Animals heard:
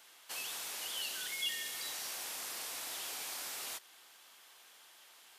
Rose-breasted Grosbeak, Wood Thrush